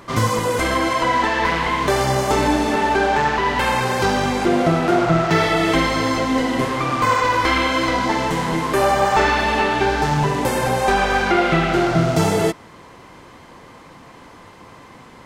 Short intro loop i made for my new song.
140, bmp, intro, loop, techno, trance